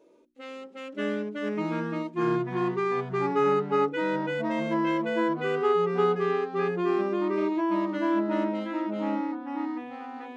Sax Alto - C minor
Part of the Good-sounds dataset of monophonic instrumental sounds.
instrument::sax_alto
note::C
good-sounds-id::6656
mode::natural minor
scale, good-sounds, neumann-U87, sax, alto, Cminor